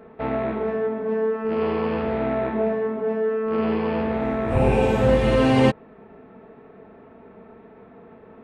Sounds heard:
singing, musical instrument, human voice, music